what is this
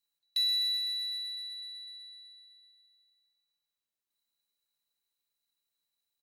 Crystal Twinkle
Could be used for some sort of treasure, gemstone, stars, etc.
bell, bells, chime, chimes, fairy, glisten, glitter, sparkle, spell, twinkle